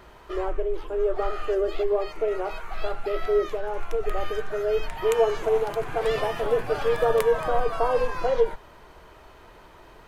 A recording of a horse race track side at a country race meet in Beaudesert.
Crowd, Horses, Loudspeaker, Shouting, Talking